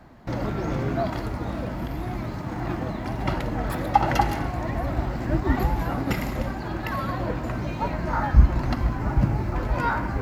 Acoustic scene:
park